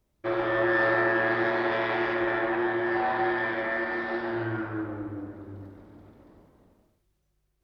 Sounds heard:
alarm